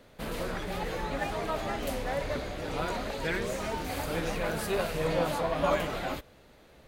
alfalfa.binaural
binaural recording of ambient in a pet street market (at hour of
maximum people density). Voices of adults, children, puppies and birds.
Recorded with Soundman OKM in-ear stereo mics plugged into iRiver iH120 / grabacion binaural del ambiente en un mercado callejero de animales a la hora en que hay mas gente. Voces de adultos y niños, cachorritos, pájaros.
ambient, sevilla, streetnoise